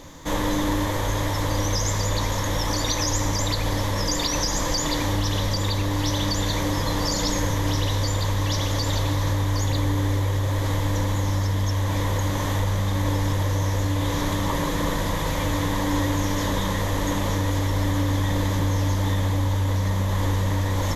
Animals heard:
Cabanis's Wren